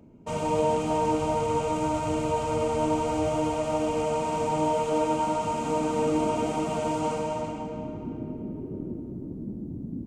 Relaxation music with occasional soothing sounds effects. For mood setting e.g. nature, sensuality, space, other-worldliness, escape, dreams.